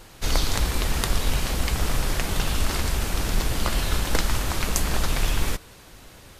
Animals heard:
Ovenbird, Red-eyed Vireo, Wood Thrush